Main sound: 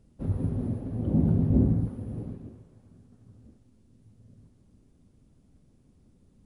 thunder